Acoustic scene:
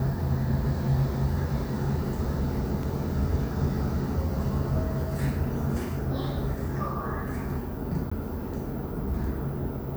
elevator